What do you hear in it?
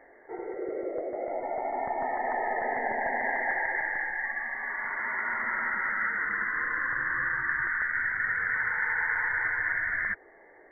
Real sound of Saturn
The radio waves are closely related to the auroras near the poles of the planet.